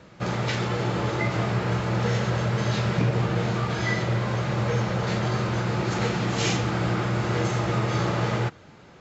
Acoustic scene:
elevator